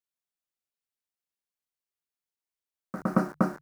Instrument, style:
drum kit, rock